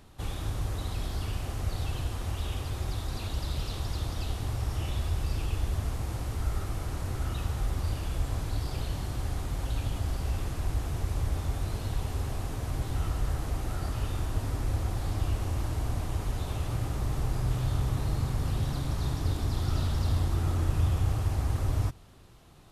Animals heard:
American Crow, Ovenbird, Red-eyed Vireo